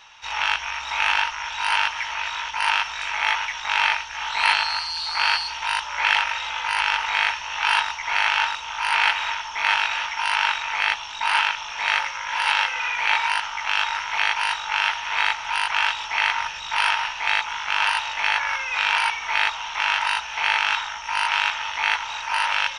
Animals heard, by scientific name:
Elachistocleis matogrosso, Physalaemus albonotatus, Pithecopus azureus, Scinax fuscovarius